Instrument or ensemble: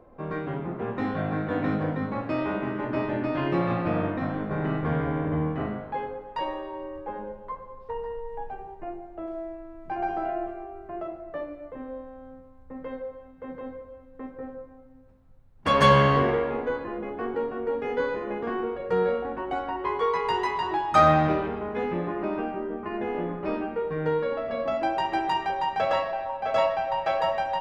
solo piano